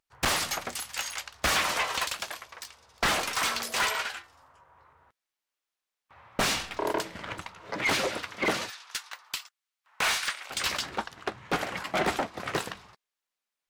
window break glass shatter ext perspective trailer
window, trailer, perspective, glass, ext, break, shatter